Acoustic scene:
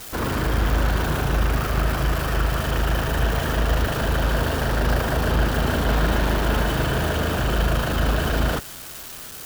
street